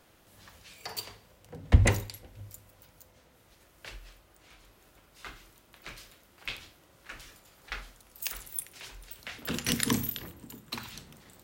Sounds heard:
door open close, footsteps, keychain, window open close